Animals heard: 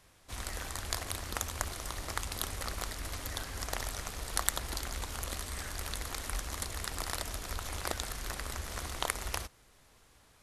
Veery